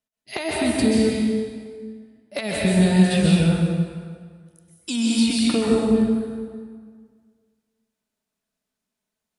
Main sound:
speech